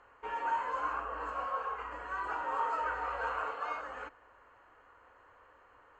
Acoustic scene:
cafe